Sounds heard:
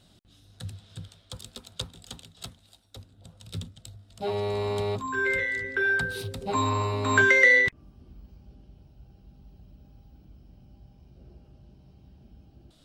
keyboard typing, phone ringing